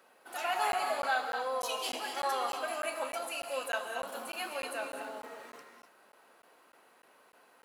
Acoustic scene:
cafe